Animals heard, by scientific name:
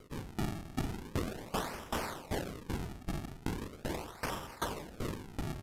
Magicicada cassini